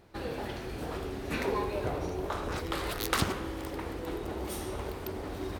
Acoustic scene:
subway station